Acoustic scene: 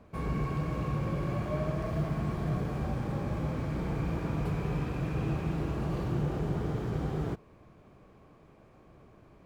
subway